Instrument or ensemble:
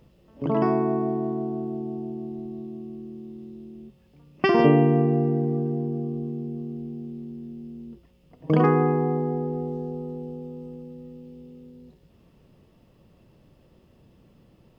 electric guitar